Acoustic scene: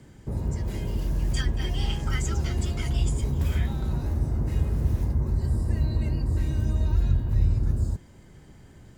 car